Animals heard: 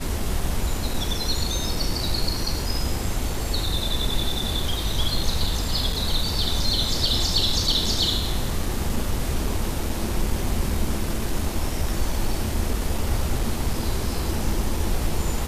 Black-throated Blue Warbler, Brown Creeper, Ovenbird, Winter Wren